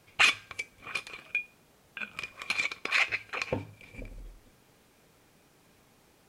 Unscrewing & screwing a wine bottle lid
bottle, screwing